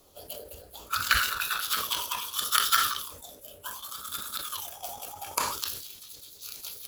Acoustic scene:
restroom